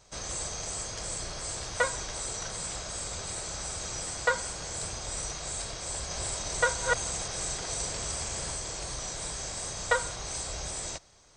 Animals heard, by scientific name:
Boana faber